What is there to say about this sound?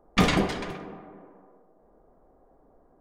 Used as a sound effect for trying to open a bolted down ventilation shaft.
shake, slam, impact, metal, rustle, locked, duct, reverb